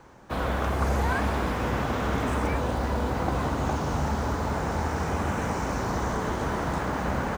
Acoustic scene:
street